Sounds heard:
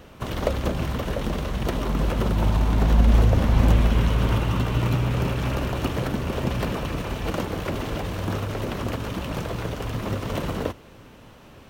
rain, water